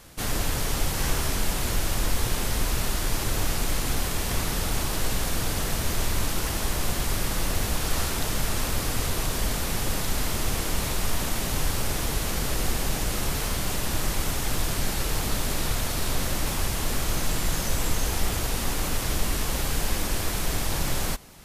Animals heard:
Blackburnian Warbler